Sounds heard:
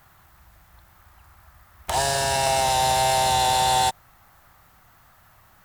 camera, mechanisms